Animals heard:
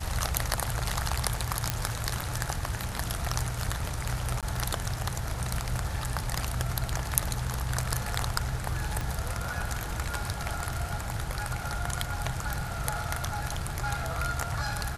Canada Goose